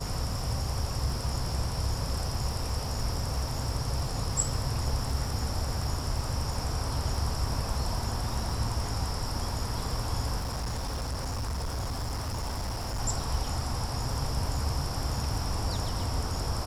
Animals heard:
American Goldfinch, Black-capped Chickadee